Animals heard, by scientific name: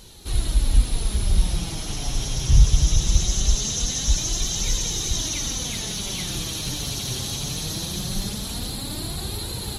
Neotibicen tibicen